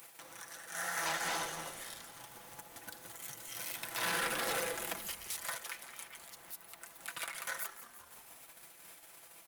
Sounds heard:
skateboard, vehicle